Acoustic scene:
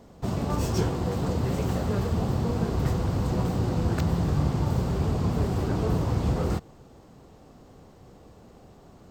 subway